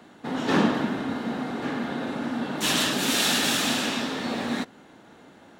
Tube Bank station 140918
Trains entering and leaving Bank Tube station, London. 14th September 2018, 9.30 am. recorded on iPhone 5.
underground, tube, London, train